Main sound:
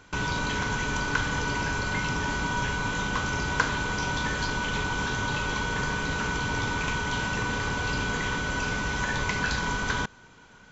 pump